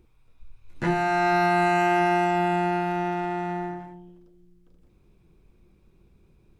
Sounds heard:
bowed string instrument, musical instrument, music